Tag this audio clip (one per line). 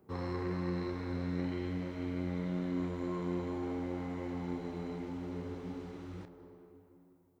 voice
shaman
wooo
utulation